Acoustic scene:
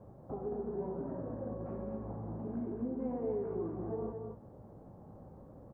cafe